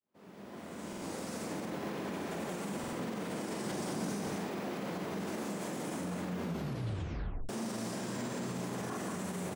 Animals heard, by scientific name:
Chorthippus mollis